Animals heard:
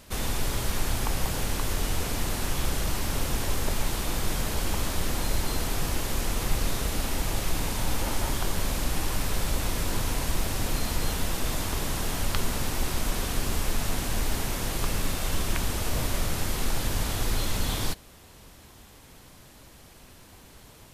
Ovenbird